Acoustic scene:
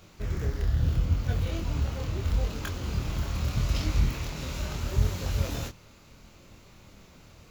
residential area